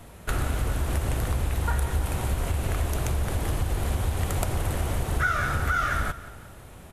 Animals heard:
American Crow